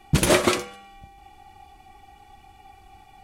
Crash of metal objects
chaotic, clatter, crash, objects